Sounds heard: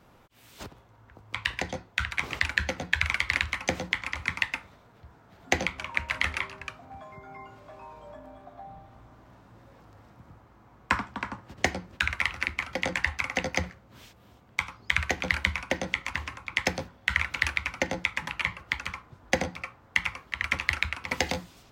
keyboard typing, phone ringing